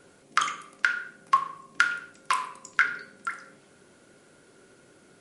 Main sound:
drip